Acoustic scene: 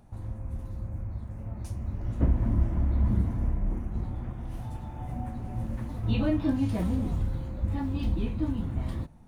bus